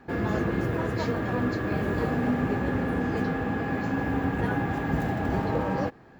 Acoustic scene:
subway